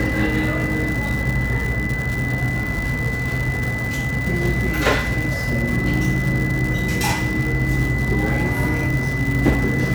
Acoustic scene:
cafe